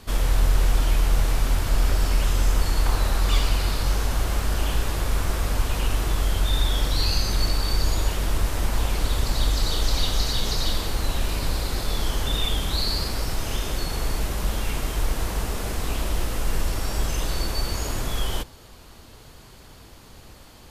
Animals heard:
Black-and-white Warbler, Black-throated Blue Warbler, Black-throated Green Warbler, Ovenbird, Red-eyed Vireo, Yellow-bellied Sapsucker